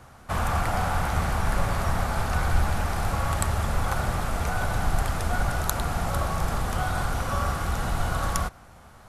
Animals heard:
Canada Goose